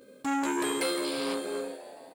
Level up game sound.
Created using VSTs.